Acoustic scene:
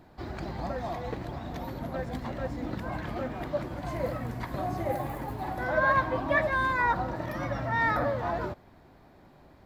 park